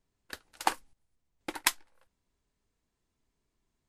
Recorded from a steyr aug airsoft gun. Reload sound in stereo.
aug, gun, airsoft, reload, plastic, click, load, magazine, rifle